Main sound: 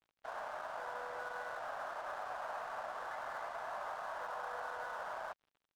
slide rail